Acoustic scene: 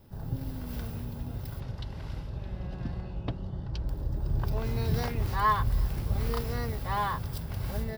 car